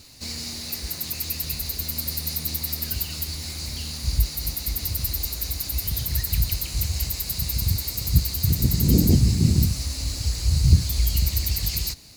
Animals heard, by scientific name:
Tettigettalna argentata